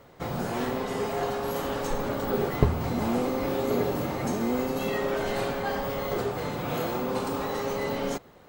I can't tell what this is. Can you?
Soviet Arcade - Champion - Game
Soviet arcade racing buttons sounds. A lot of background noise.
This recording was made in Moscow, Russia as a part of my project for Location Sound module in Leeds Beckett University.
soviet, game, arcade